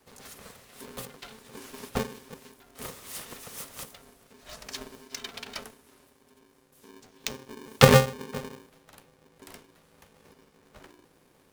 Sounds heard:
footsteps, wardrobe drawer open close